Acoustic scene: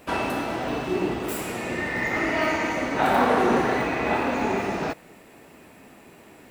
subway station